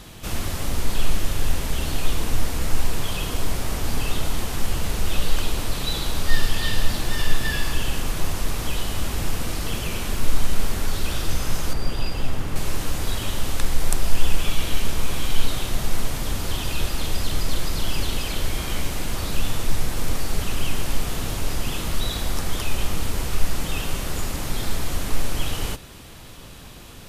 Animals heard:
Black-throated Green Warbler, Blue Jay, Ovenbird, Red-eyed Vireo